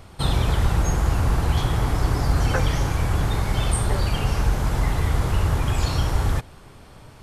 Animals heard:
Gray Catbird, Song Sparrow, unidentified bird